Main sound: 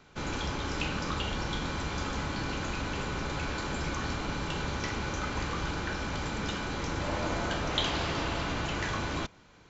pump